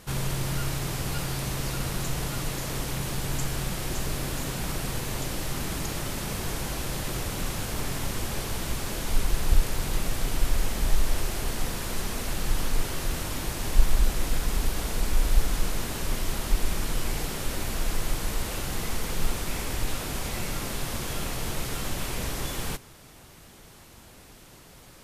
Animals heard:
Steller's Jay